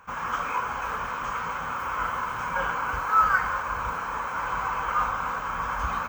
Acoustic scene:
park